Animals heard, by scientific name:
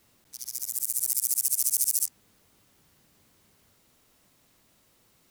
Stenobothrus stigmaticus